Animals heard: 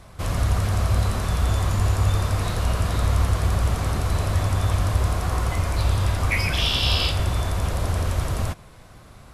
Red-winged Blackbird, Song Sparrow